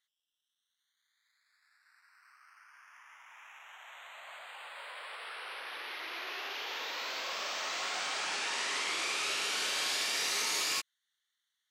Riser Cymbal 03
Riser made with Massive in Reaper. Eight bars long.
riser, edm, trance